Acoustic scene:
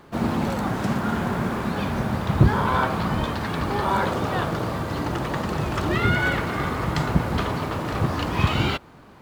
residential area